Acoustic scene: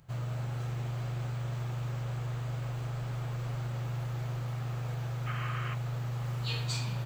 elevator